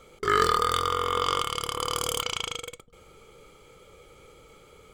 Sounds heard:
burping and eructation